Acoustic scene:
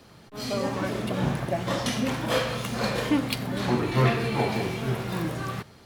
crowded indoor